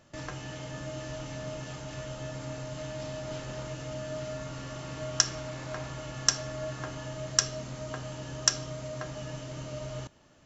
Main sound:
valve